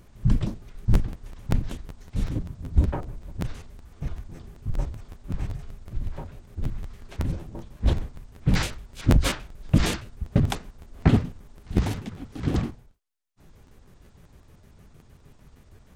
jf Footsteps
Footsteps on creaky, hardwood floor.
footsteps, walking